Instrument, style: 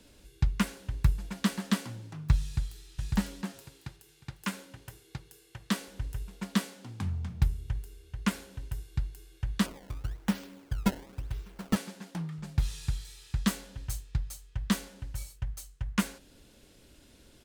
drum kit, rock